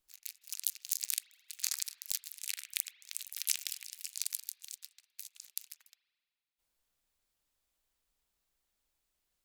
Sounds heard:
crumpling and crinkling